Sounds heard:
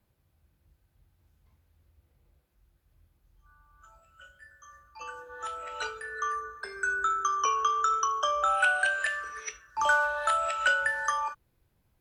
phone ringing